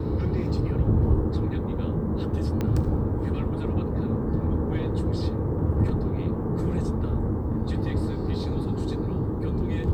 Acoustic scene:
car